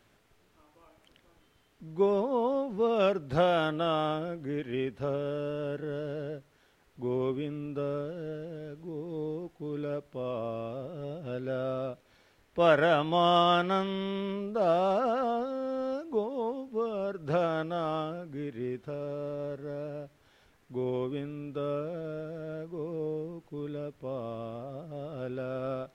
music school india
from indian music school , kerala .recited by mr. mohanan
compmusic, gamaka, hindustani, india, music